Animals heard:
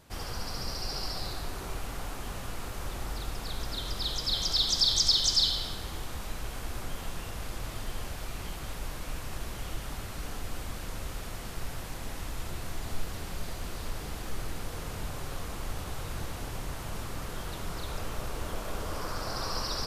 Ovenbird, Pine Warbler